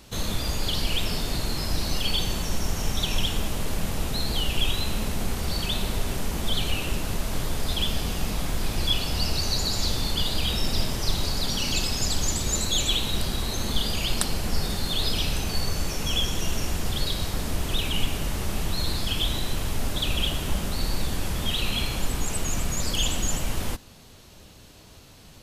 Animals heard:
Black-and-white Warbler, Chestnut-sided Warbler, Eastern Wood pewee, Red-eyed Vireo, Winter Wren